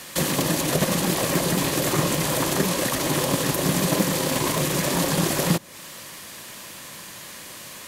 Recorded early September 2016, midnight, Kashiwa, Japan. Equipment: Zoom H2N on MS stereo mode.
close-up, flow, Japan, Kashiwa, put, stereo, stream, streaming, town, village, water